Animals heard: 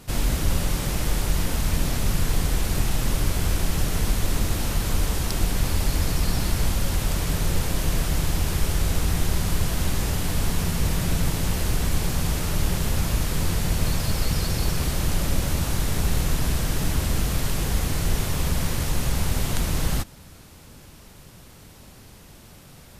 Yellow-rumped Warbler